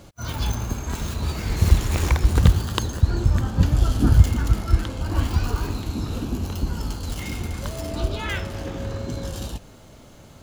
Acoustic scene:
residential area